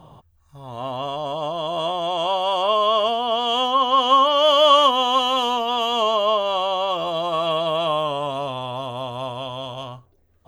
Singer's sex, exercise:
male, scales